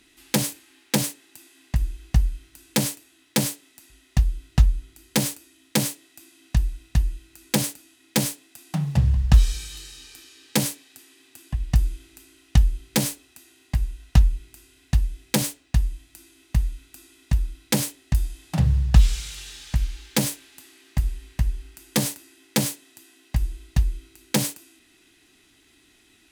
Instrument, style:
drum kit, rock